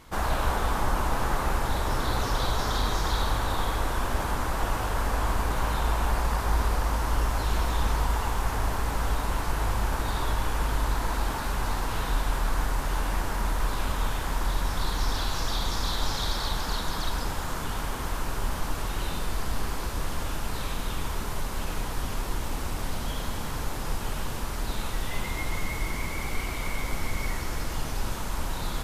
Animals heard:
Ovenbird, Pileated Woodpecker, Red-eyed Vireo